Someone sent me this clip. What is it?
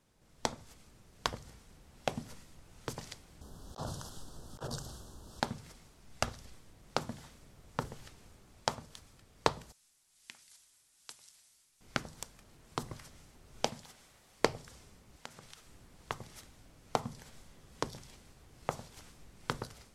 Walking on ceramic tiles: ballerinas. Recorded with a ZOOM H2 in a bathroom of a house, normalized with Audacity.